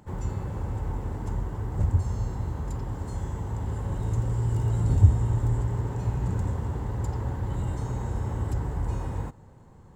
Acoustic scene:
car